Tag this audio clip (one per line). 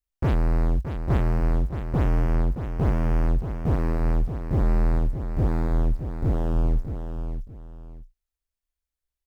aftershock
dark
distorted
hard
kick
synthesized